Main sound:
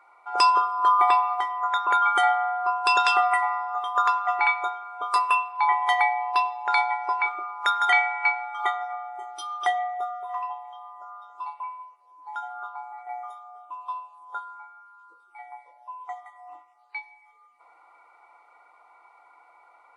bell